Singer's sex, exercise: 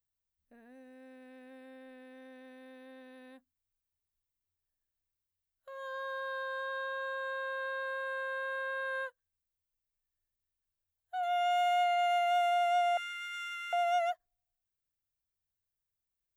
female, long tones